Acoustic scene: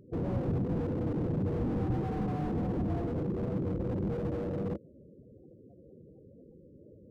subway